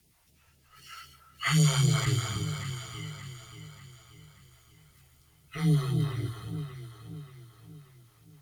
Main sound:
sigh